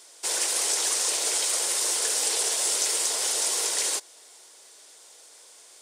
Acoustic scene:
restroom